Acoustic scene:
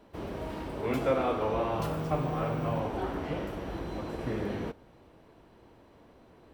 subway station